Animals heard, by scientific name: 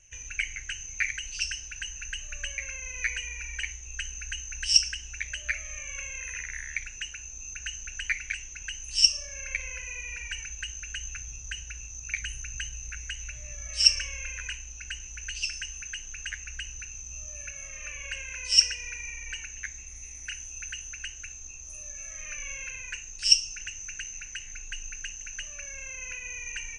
Dendropsophus minutus, Leptodactylus podicipinus, Physalaemus albonotatus, Pithecopus azureus